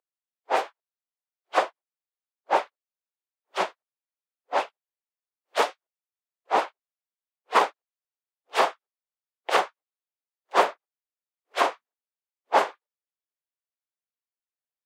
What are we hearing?
swipes and whooshes tennis racket horizontal fast and short swings stereo ORTF 8040
This sound effect was recorded with high quality sound equipment and comes from a sound library called Swipes And Whooshes which is pack of 66 high quality audio files with a total length of 35 minutes. In this library you'll find different air cutting sounds recorded with various everyday objects.
attack, beat, body, box, combat, fast, fighting, foley, kickbox, martial-arts, punch, racket, swing, swings, swipe, swipes, tennis, whip, whoosh, whooshes